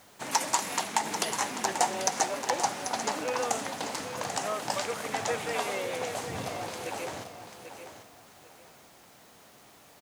20100402.Brugge.street.03
street ambiance in Brugge (Bruges, Brujas), with horse cart passing close, voices in different languages, and street musician playing a 'funky' violin. Some wind noise. Olympus LS10 internal mics.